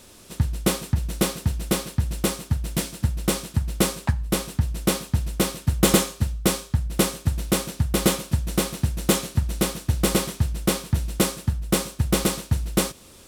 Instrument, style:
drum kit, country